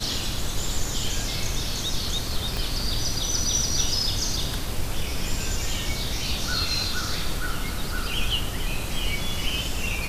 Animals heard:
American Crow, Black-capped Chickadee, Black-throated Blue Warbler, Black-throated Green Warbler, Ovenbird, Red-eyed Vireo, Rose-breasted Grosbeak, Wood Thrush